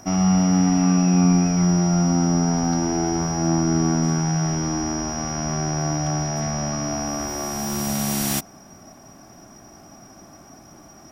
This Old Footage Of Siren Horn Alert From Czech Republic In May 2006!
This May Be A Alert Or Horn That’s Because This An Old Audio I Recorded With My Old Camera I Buy In January 2005! This May Be A Horn Alerts In Random Cities And Towns Wile I Record This In Railways And Signals!
2007, Disk, Old-Camera, Horn, Sound, Czech, Old, Republic